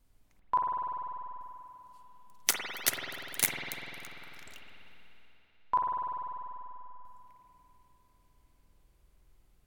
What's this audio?
Cracking egg
catering, empty, field-recording, kitchen, sink, stereo, water